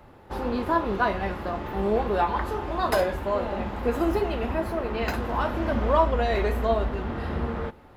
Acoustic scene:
restaurant